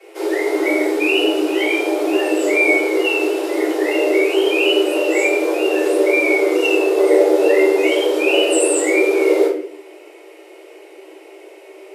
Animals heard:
Yellow-backed Oriole, unidentified bird